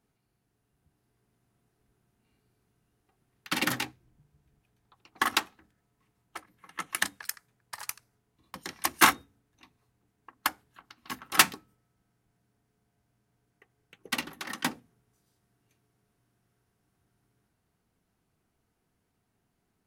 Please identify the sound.
Recording of stopping a playing cassette, flipping the cassette from side A to B and (re) starting the playing again.